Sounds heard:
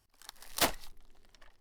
wood